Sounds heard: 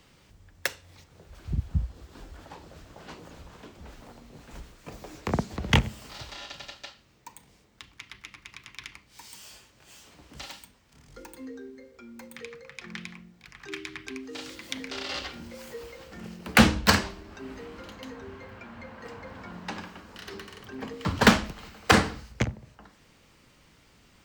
footsteps, keyboard typing, light switch, phone ringing, window open close